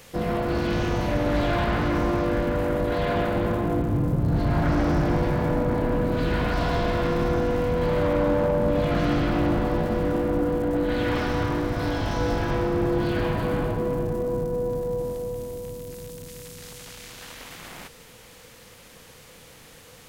Phased Harmonics, background noise
Lots of background noise giving way to swirling mid-tones drowned in reverb. These fade into noise again at the conclusion. This sound was generated by heavily processing various Pandora PX-5 effects when played through an Epiphone Les Paul Custom and recorded directly into an Audigy 2ZS.
noise, phasing